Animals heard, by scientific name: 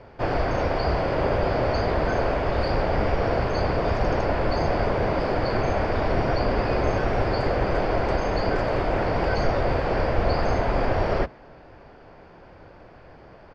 Adenomera marmorata, Leptodactylus notoaktites